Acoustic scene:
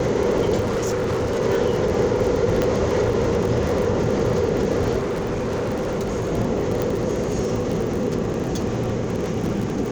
subway